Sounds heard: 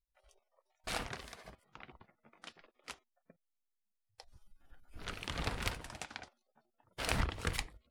crumpling and crinkling